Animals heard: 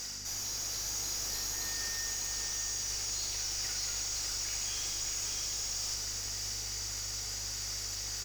Buff-breasted Wren, Thrush-like Wren